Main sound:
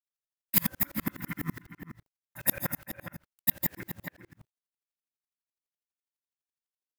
throat clearing